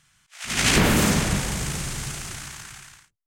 Electro Hit 04
I made this sound with Sound Forge Audition Studio and Reaper. This is one of four sounds which you can use as Lightning Spell or anything with electricity in your game.
reaper, mage, impact, magic, hit, spell, games, electric